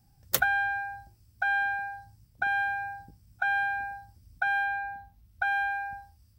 door chime kia
Door chime of my 2008 Kia Rondo
ding, tone, chime, car, beep, kia, bell, door-chime